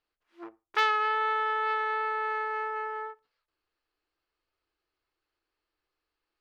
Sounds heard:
trumpet, brass instrument, musical instrument, music